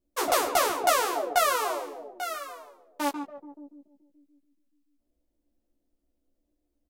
Dub Siren effect. Useful in Dub, Trap, Dubstep, any EDM.